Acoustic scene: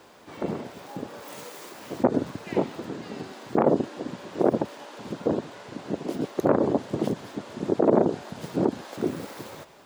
residential area